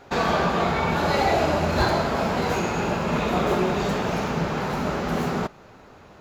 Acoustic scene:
subway station